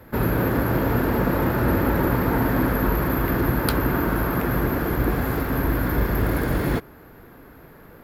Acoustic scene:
street